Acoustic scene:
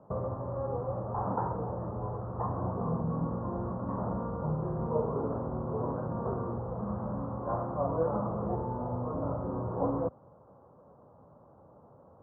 restaurant